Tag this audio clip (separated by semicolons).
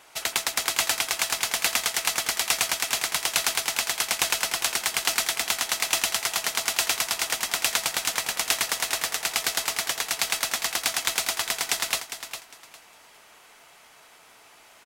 analog; percussion; spring; synth